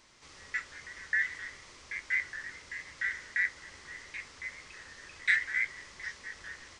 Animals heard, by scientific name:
Boana bischoffi